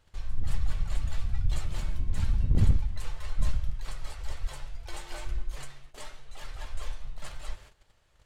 Casseroles, demonstration, montreal, noise.
Casseroles, demonstration, montreal, noise